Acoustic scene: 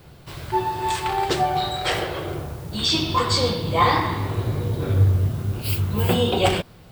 elevator